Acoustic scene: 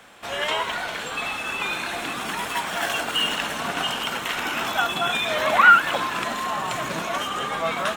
park